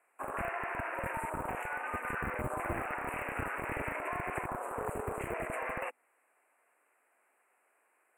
indoor recording of an airport-hall in Bangkok, Thailand
people, announcements, thailand, ambience